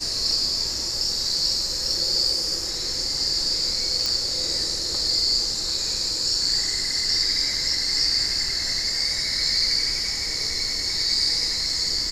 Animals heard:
Cinnamon-throated Woodcreeper, Hauxwell's Thrush